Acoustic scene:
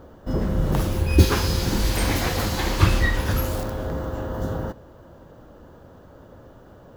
bus